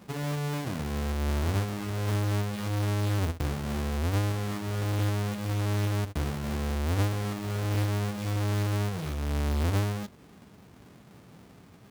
bend bass174
game, hit, digital, music, sample, loop, video, sounds, synthesizer, chords, drum, synth, 8-bit, samples, melody, drums, awesome, loops